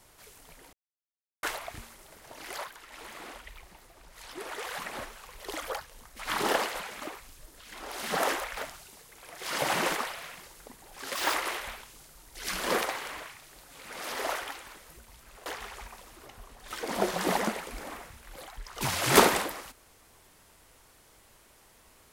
Water waves
ambient, background, beach, bubble, coast, gurgle, ocean, scrushing, sea, shore, splash, water, wave, waves, waving, whoosh